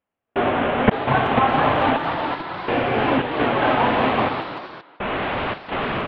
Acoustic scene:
subway station